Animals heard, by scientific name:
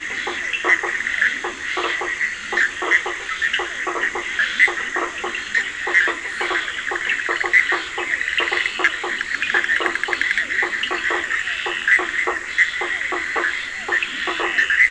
Boana bischoffi, Boana faber, Dendropsophus nahdereri, Leptodactylus latrans, Physalaemus cuvieri, Scinax perereca, Sphaenorhynchus surdus